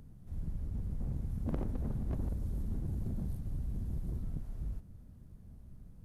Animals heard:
Canada Goose